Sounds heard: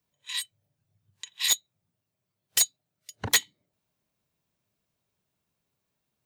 cutlery and silverware, domestic sounds and home sounds